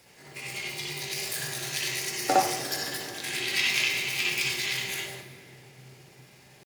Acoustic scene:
restroom